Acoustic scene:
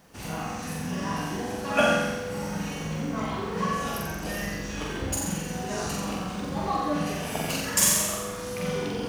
restaurant